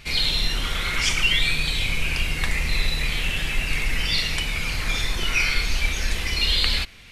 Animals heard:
Apapane, Iiwi, Omao, Red-billed Leiothrix